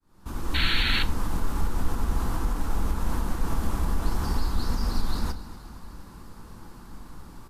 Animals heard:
Common Yellowthroat